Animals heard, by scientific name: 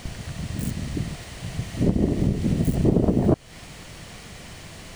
Chorthippus brunneus